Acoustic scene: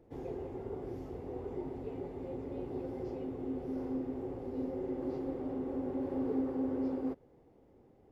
subway